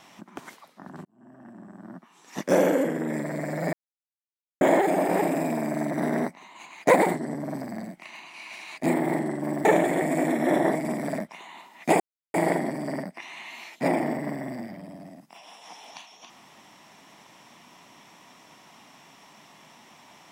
Little doggie growls angrily.